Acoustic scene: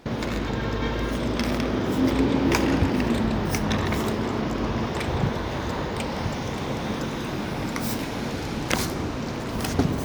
street